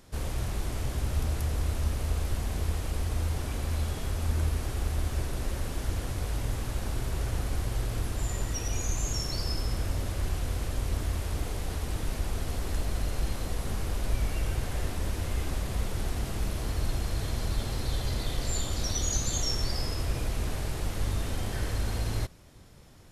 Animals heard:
Brown Creeper, Dark-eyed Junco, Ovenbird, Wood Thrush